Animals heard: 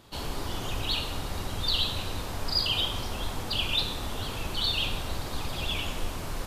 Dark-eyed Junco, Red-eyed Vireo